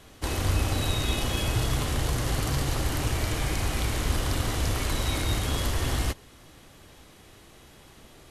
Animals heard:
Black-capped Chickadee